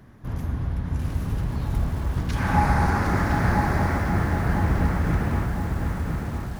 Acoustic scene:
car